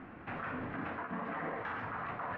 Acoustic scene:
restroom